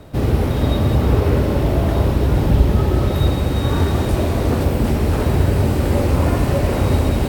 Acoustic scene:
subway station